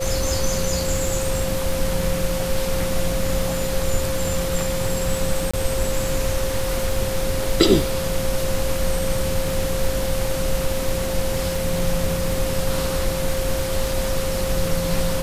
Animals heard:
Blackburnian Warbler, Golden-crowned Kinglet